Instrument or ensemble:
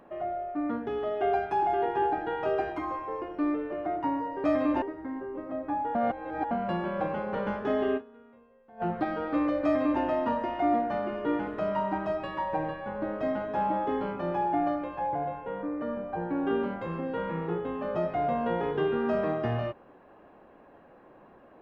solo piano